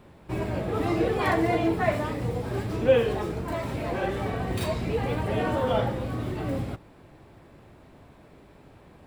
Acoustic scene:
crowded indoor